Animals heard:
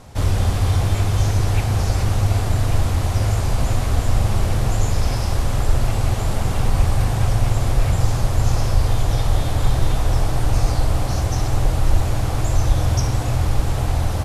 Black-capped Chickadee, Common Grackle, unidentified bird